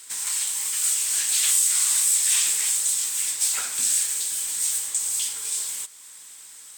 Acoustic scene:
restroom